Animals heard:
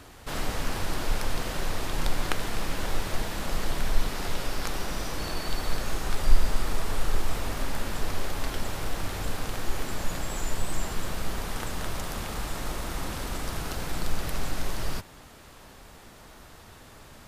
Black-throated Green Warbler, Blackburnian Warbler, Ovenbird